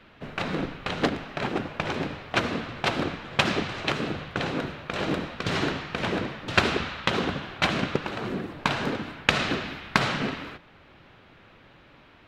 Rope Lano 2
Moving the rope on the wooden floor
floor, gym, lano, Rope, wooden